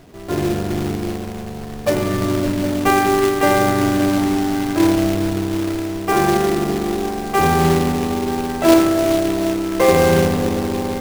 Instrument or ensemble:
solo piano